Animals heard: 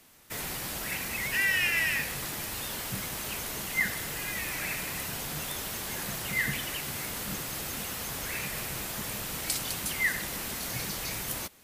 African Black-headed Oriole, White-bellied Go-away-bird